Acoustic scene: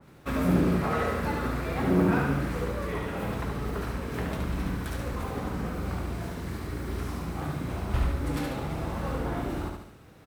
cafe